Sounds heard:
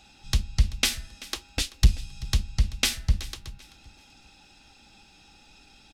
drum kit, percussion, musical instrument, music